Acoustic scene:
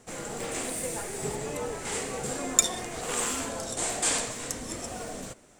restaurant